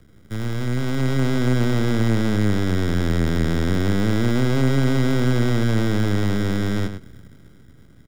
HypnoTones Low B
File contains a second collection of 4 or 5 creepy, clichéd "hypno-tones" in the theremin's lowest ranges, each separated with 5 seconds of silence. Each hypnotone in the file uses a different waveform/tonal setting to give you various textural choices.
As always, these sounds are recorded "dry" so that you can tweak and tweeze, add effects, overdub and mangle them any way you like.
hypnotic, authentic-theremin, sci-fi